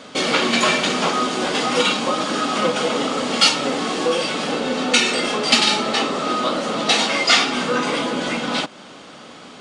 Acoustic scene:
cafe